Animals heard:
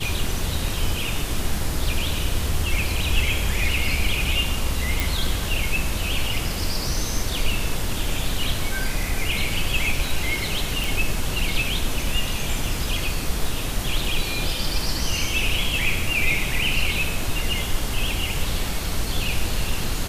American Robin, Black-throated Blue Warbler, Ovenbird, Red-eyed Vireo, Rose-breasted Grosbeak, Wood Thrush